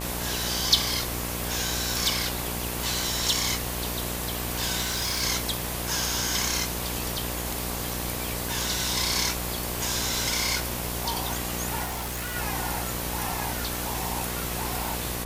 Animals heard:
Ring-necked Dove